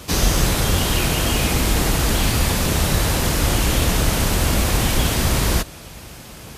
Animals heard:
Black-throated Blue Warbler, Red-eyed Vireo, Veery